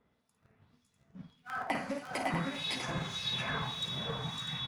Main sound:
cough